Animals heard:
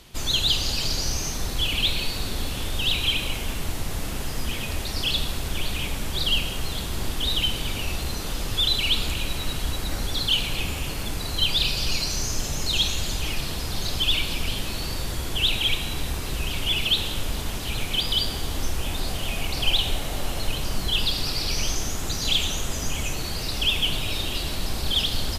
Black-and-white Warbler, Black-throated Blue Warbler, Eastern Wood pewee, Ovenbird, Red-eyed Vireo, Winter Wren